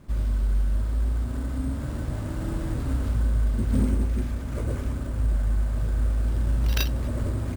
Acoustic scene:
bus